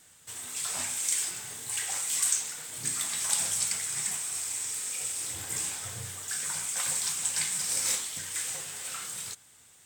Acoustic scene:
restroom